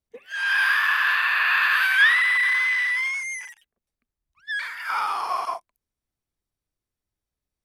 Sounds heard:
screech, screaming, human voice